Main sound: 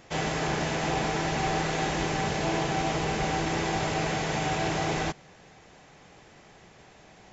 fan